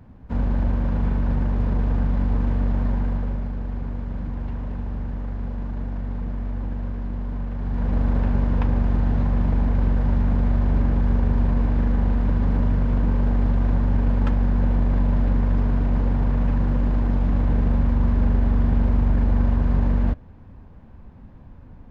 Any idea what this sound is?
Parking car with running engine
down pitched Microwave Sound